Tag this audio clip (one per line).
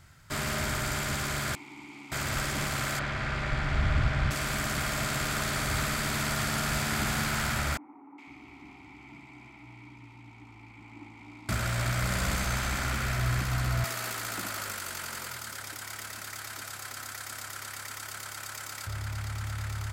aaa
diesel
vw
car